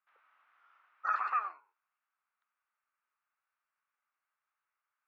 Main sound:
throat clearing